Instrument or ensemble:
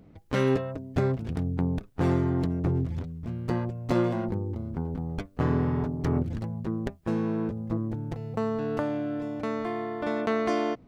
acoustic guitar